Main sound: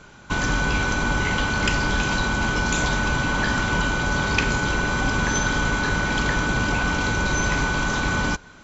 pump